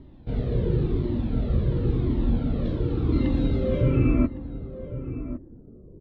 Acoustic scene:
subway station